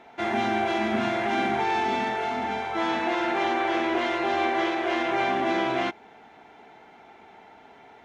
Short vignette meant to invoke a mixed sense of adventurous curiosity with a sinister undercurrent for apprehensive tension. May be used for short film or video game soundtracks as long as the artist, Komit, is credited for the bit of sound used. You don't have to ask me personally for permission to use it, as long a credit is given. Thank you